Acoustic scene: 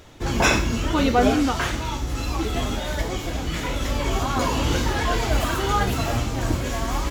restaurant